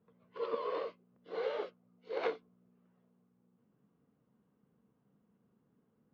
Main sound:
sniff